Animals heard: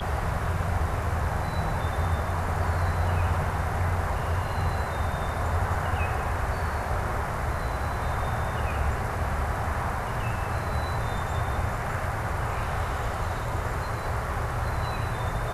Baltimore Oriole, Black-capped Chickadee